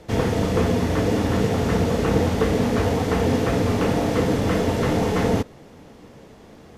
field-recording old washing machine
field-recording, machine, old, work